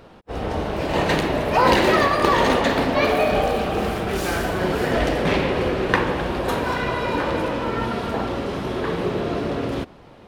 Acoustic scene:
crowded indoor